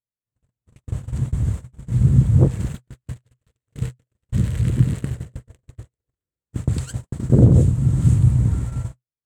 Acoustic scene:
residential area